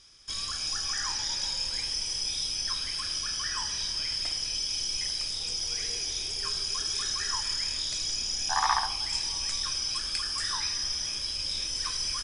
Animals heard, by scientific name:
Leptodactylus fuscus, Phyllomedusa sauvagii